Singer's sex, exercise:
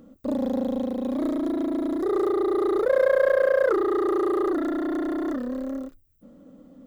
female, arpeggios